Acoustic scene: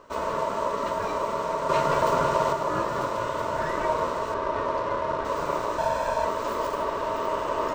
subway